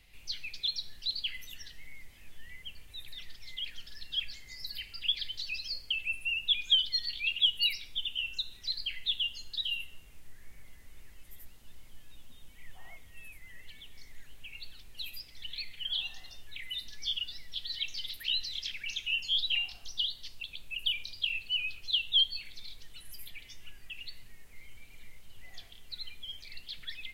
Dawn chorus Tuscany
Recording of birdsong in a Tuscan vineyard at dawn using Edirol R4 recorder and Rode NT4 mic.
birdsong, dawn-chorus, field, italy, recording, tuscany